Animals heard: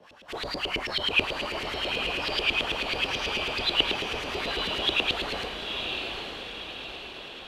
Black-throated Green Warbler, Red-eyed Vireo, Scarlet Tanager, Veery